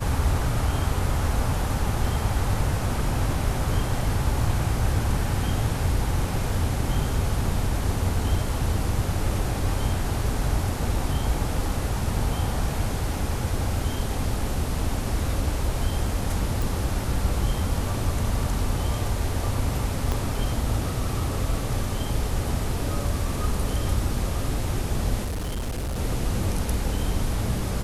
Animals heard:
Canada Goose